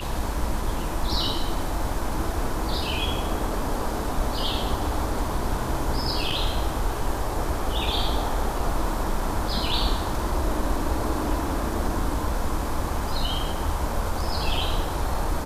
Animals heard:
Red-eyed Vireo